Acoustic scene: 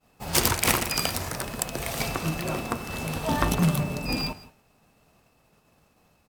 elevator